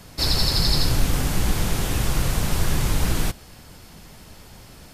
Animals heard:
Dark-eyed Junco